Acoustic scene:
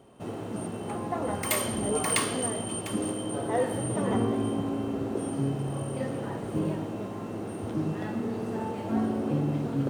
cafe